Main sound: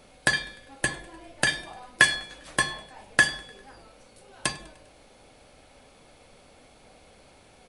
hammer